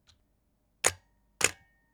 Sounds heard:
camera, mechanisms